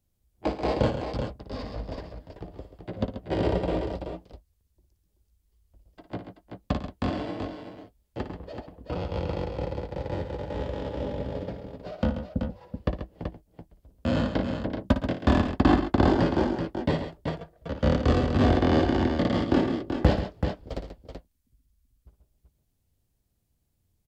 balloon movement sounds
balloon sounds that were created by moving and squeezing a rubber balloon.
Piezo->Piezo Buffer->PCM M10.
bag, balloon, flexible, handling, movement, noise, noises, piezo, recording, rub, rubber, rubbing, squeak, squeaks, strain, tension